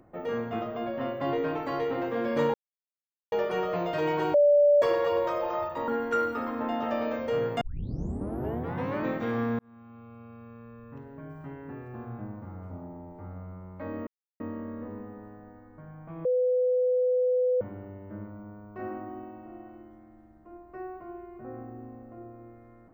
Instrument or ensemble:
solo piano